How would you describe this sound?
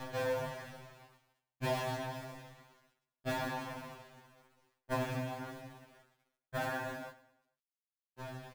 Cars Pass Muezzin
Behind the foreground of slowly passing cars, the call to prayer.
field, cars, ambience, loudspeaker, muezzin, egypt